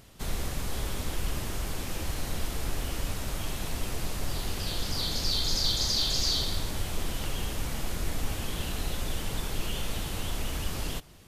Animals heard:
Ovenbird, Red-eyed Vireo